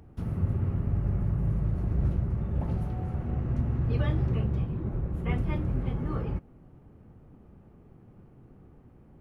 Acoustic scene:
bus